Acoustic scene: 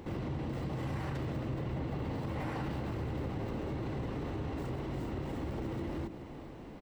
car